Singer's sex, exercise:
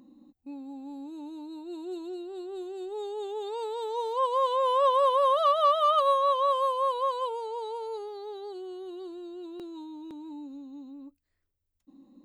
female, scales